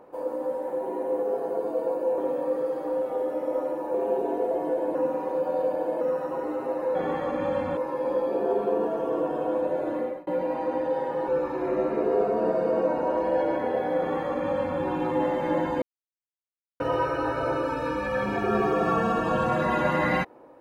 Using the white spray with the harmonics on I drew two squiggly lines across the image horizontally, then flipped the image 90 degrees counter-clockwise, then with a wide dark brush I darkened some areas of the image to make the sound progress for a narrow band continuous noise to a full bandwidth squiggly kind of noise.